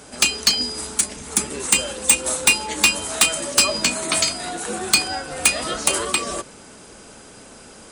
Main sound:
hammer